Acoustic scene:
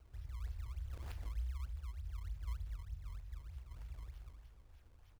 residential area